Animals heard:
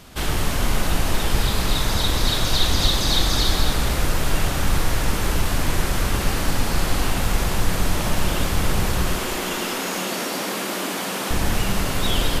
Brown Creeper, Ovenbird, Red-eyed Vireo, Scarlet Tanager